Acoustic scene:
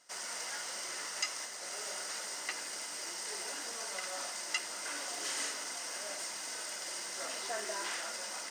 restaurant